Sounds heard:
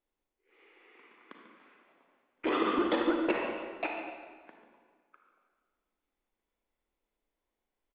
cough, respiratory sounds